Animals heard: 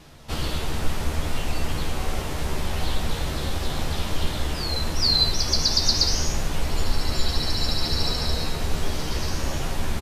Black-throated Blue Warbler, Blackburnian Warbler, Ovenbird, Pine Warbler, Red-eyed Vireo